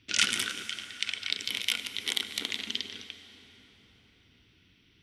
A half-empty pill bottle hitting the floor and slowly rolling.
Recorded with Shure SM57.